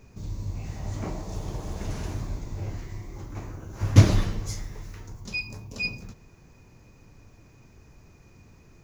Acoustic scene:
elevator